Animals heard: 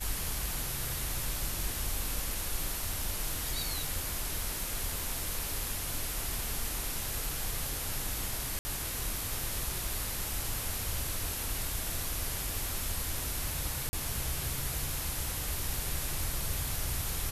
Hawaii Amakihi